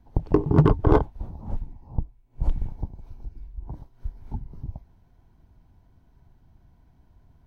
moving stuff around
noise, object, rummage